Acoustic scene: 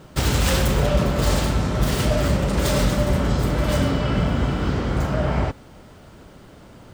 subway station